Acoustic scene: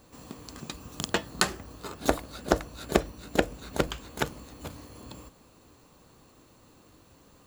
kitchen